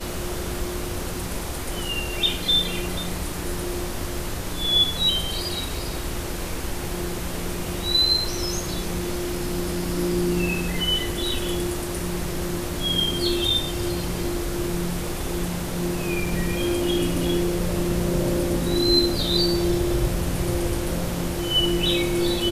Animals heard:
Hermit Thrush